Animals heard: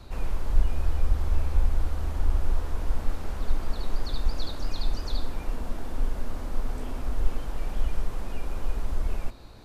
American Robin, Ovenbird